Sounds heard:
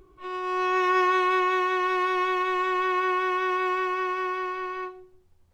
bowed string instrument, musical instrument, music